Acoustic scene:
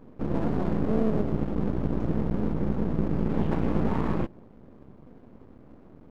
subway